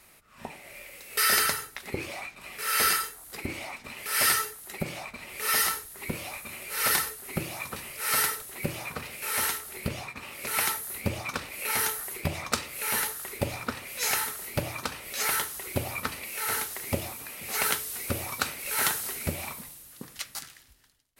inflating-tires2
On the recording you will hear small tire inflated by the pump.